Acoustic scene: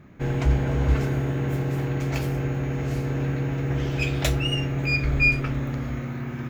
kitchen